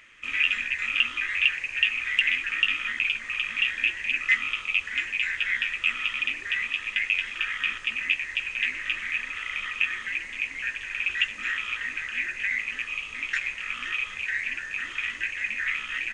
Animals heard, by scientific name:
Boana bischoffi, Leptodactylus latrans, Scinax perereca, Sphaenorhynchus surdus